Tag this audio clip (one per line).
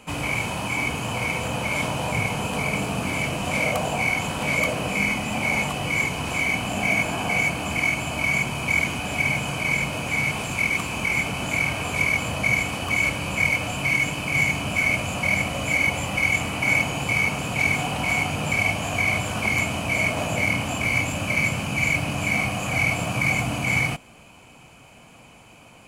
frog-peeps
Night-garden-noises
night-in-farm-country